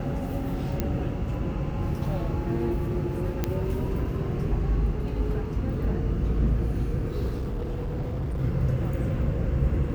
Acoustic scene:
subway